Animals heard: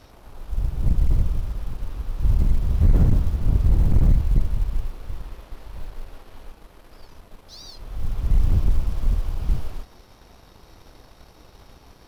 Hawaii Amakihi